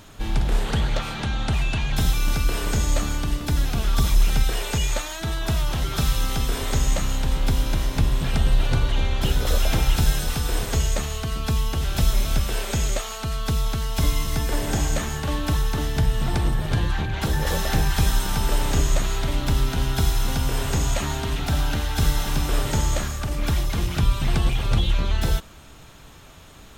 King of the Concrete Jungle Loop
A quick little diddy I threw together to test my new drum kit.